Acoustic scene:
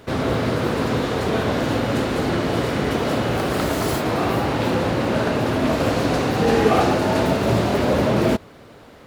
subway station